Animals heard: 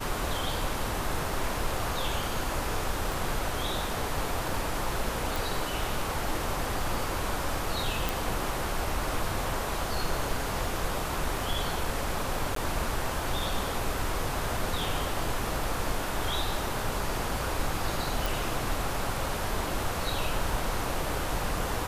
Blackburnian Warbler, Blue-headed Vireo